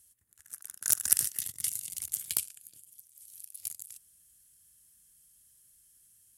Cracking Eggshell, stereo only left channel, sounds like breaking bones.
horror, field-recording, Cracking-Eggshell, horror-fx, effects